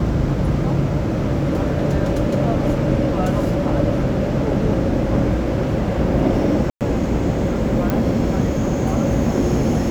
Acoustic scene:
subway